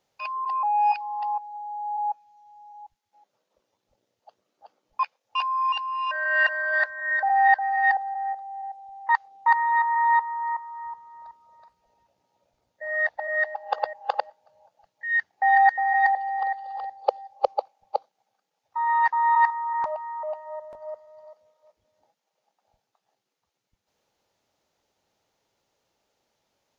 ambient with micro contact
kaoos, contact, ambient, submarine, micro